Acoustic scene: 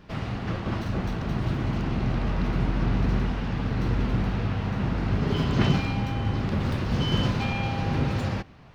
bus